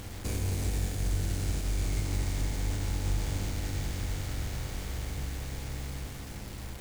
ufo-explosion-3
Sounds used in the game "Unknown Invaders".
gun, game, space, ship, alien, galaxy, ufo